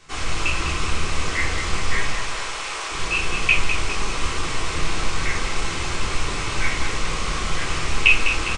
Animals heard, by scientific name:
Boana bischoffi, Sphaenorhynchus surdus